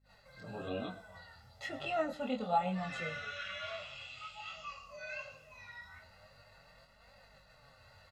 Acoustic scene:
park